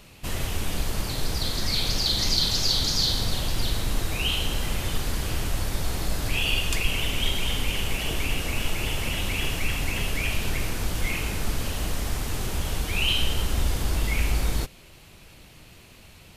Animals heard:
Great Crested Flycatcher, Ovenbird, Red-eyed Vireo